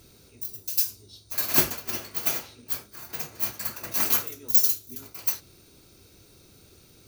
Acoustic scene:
kitchen